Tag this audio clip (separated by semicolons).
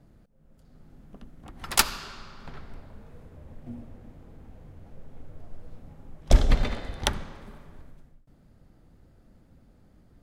classroom; open; campus-upf; UPF-CS12; window; close